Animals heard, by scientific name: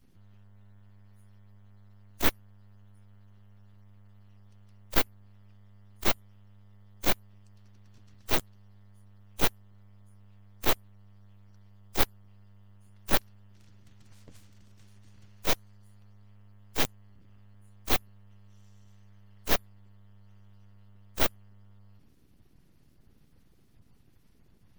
Eupholidoptera uvarovi